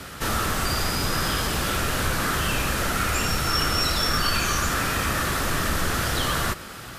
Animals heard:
American Crow, Black-throated Green Warbler, Red-eyed Vireo